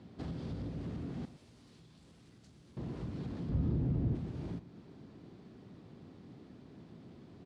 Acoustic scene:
residential area